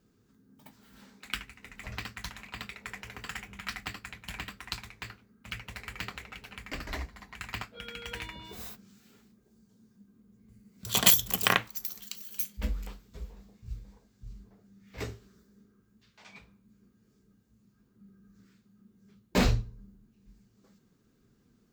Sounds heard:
bell ringing, door open close, footsteps, keyboard typing, keychain